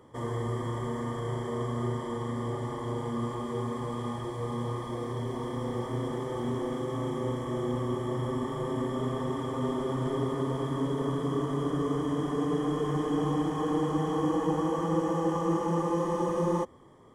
Strange Chant
My voice + paulstretch.
Recorded with Zoom H2. Edited with Audacity.
ambience, chant, cult, echo, male, mantra, om, vocal, voice, weird